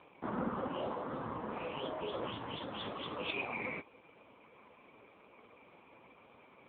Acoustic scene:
park